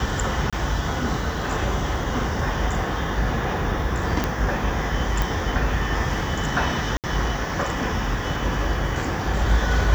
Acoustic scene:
residential area